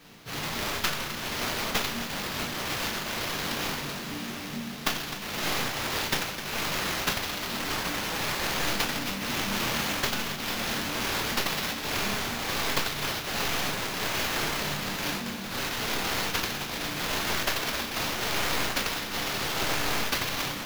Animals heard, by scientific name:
Chorthippus albomarginatus